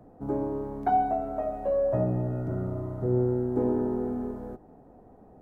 Emotional Piano Background Music
Track: 48
Title: Lost Time
Genre: Emotional Piano
Trying free kontakt library
background-music, emotional, piano